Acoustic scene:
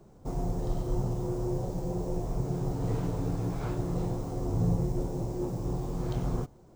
elevator